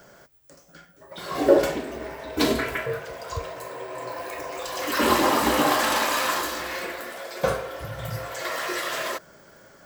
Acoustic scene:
restroom